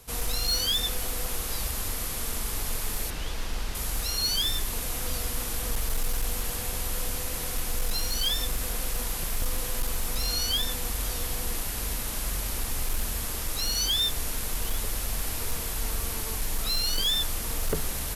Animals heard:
Hawaii Amakihi, House Finch